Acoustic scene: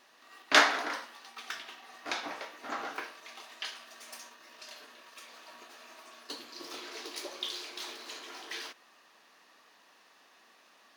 restroom